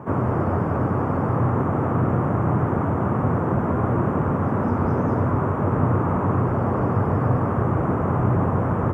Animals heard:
Dark-eyed Junco, Magnolia Warbler, Ruffed Grouse